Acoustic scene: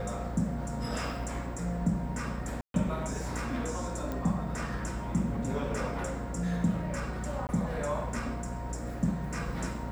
restaurant